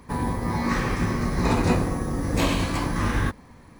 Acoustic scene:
elevator